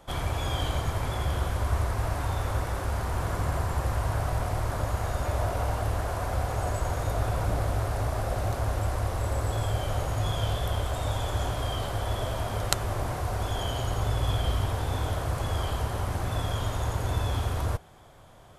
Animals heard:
Blue Jay, Pileated Woodpecker